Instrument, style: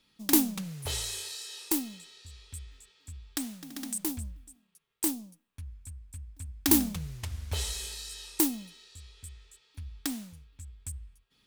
drum kit, blues